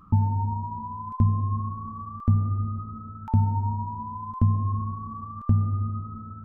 I generate drum bass six times and whistle two times, and I apply reverberation.